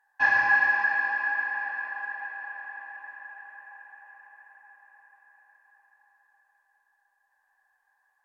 A mysterious sound effect that indicates something scary happened